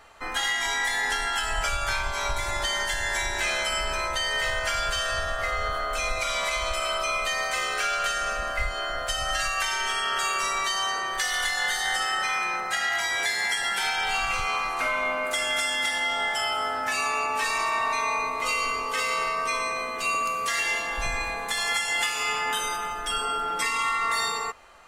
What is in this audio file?
Wuppertal-Clock
Polski: Dźwięki jakie słychać na ulicy w Wuppertal. Muzeum zegarów w Wuppertal zawiera przykłady najstarszych zegarów. Do pięciu razy dziennie można usłyszeć tutaj niezwykłe kuranty. Ponadto, na rogu muzeum wisi unikatowy na skalę światową zegar trzykołowy obok pierwszego na świecie zegara strefowego.
English: The Watch Museum in Wuppertal Elberfeld downtown contains the very first attempts of watches as well as examples of ancient sand clocks, sundials and water clocks. Up to five times a day here ringing a chime. In addition, at the corner of the museum hangs the world's unique three-wheel clock next to the world's first World Population Clock.
German: Das Wuppertaler Uhrenmuseum in der Elberfelder Innenstadt enthält allerersten Versuche von Uhren sowie Beispiele von uralten Sanduhren, Sonnenuhren und Wasseruhren. Bis zu fünf Mal pro Tag läutet hier ein Glockenspiel.